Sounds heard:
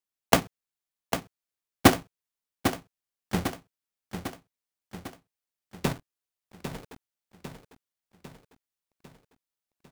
thump and thud